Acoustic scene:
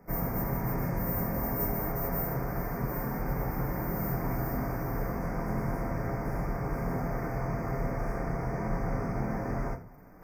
elevator